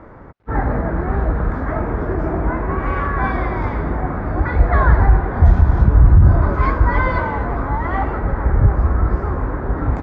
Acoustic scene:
park